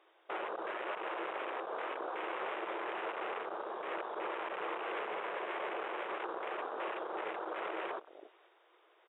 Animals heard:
Mountain Chickadee